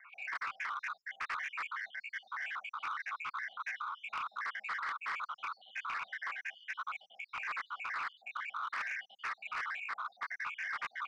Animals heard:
Eastern Wood-Pewee